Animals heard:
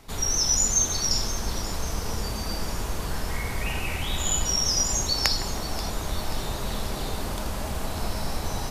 Black-throated Green Warbler, Brown Creeper, Ovenbird, Swainson's Thrush